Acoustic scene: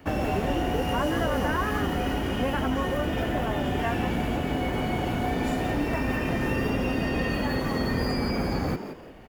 subway station